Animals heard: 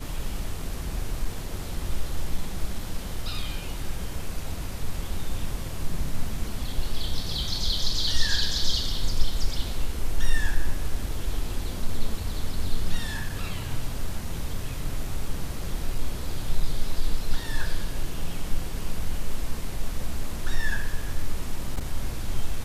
Blue Jay, Ovenbird, Yellow-bellied Sapsucker